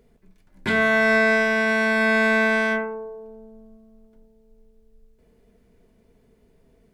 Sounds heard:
bowed string instrument, musical instrument, music